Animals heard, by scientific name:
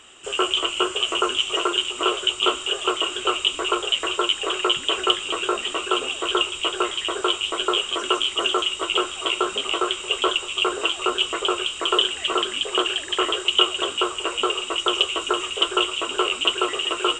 Boana bischoffi, Boana faber, Leptodactylus latrans, Physalaemus cuvieri, Sphaenorhynchus surdus